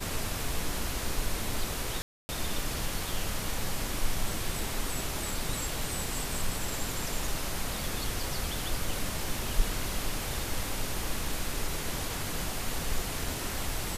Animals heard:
Golden-crowned Kinglet, Vesper Sparrow